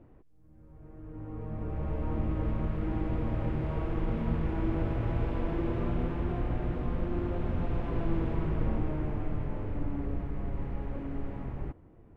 The dark side of the force just gets on going, grabs everything in it's path without the remorse to let go of what it got in it's grasp... Created with SampleTank XL and the Cinematic Collection.
panorama, disaster, dystophy, shock, horror, sceneario, madness, shiver, stinger